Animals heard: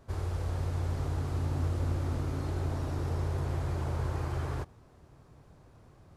Eastern Towhee